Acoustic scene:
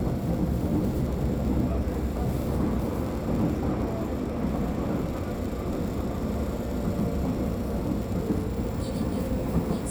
subway